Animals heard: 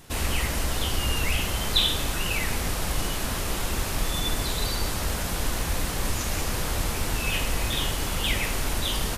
Black-headed Grosbeak, Hermit Thrush